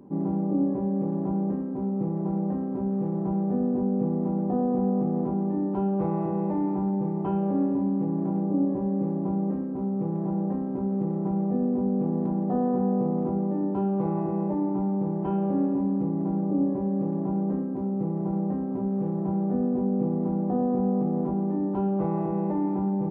Piano loops 031 octave down long loop 120 bpm
120, 120bpm, bpm, free, loop, music, Piano, reverb, samples, simple, simplesamples